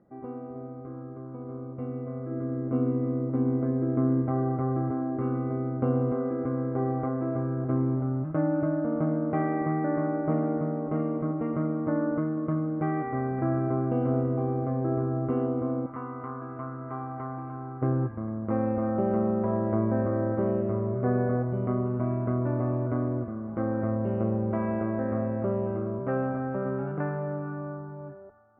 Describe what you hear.
Guitar Loop performance (95Bpm)
this is my home-performation guitar loop, where I playd on my old guitar Musima Record 17
Bpm - 95
kay - Cmaj.